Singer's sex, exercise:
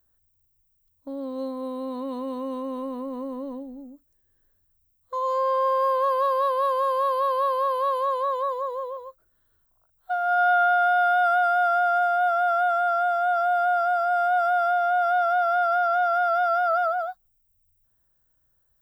female, long tones